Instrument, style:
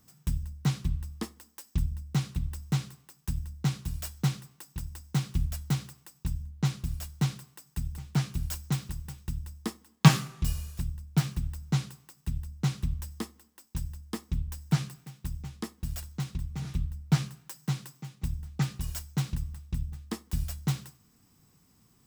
drum kit, funk